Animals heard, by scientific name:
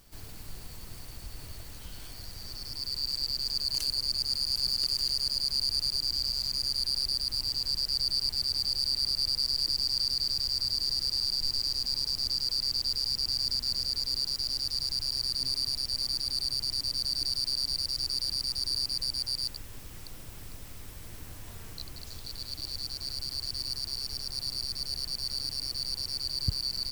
Pteronemobius lineolatus